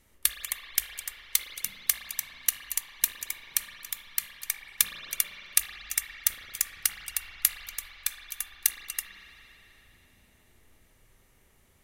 mySound Sint-Laurens Belgium Nietmachine
Sounds from objects that are beloved to the participant pupils at the Sint-Laurens school, Sint-Kruis-Winkel, Belgium. The source of the sounds has to be guessed.
Belgium, mySound, Nietmachine, Sint-Kruis-Winkel